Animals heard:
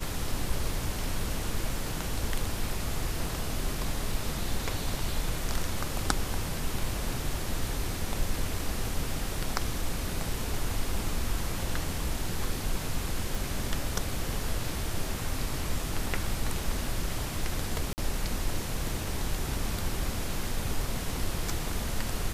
Ovenbird